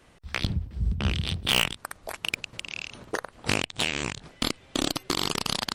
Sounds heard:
fart